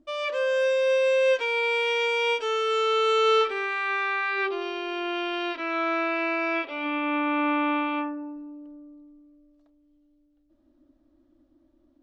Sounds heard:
bowed string instrument, musical instrument, music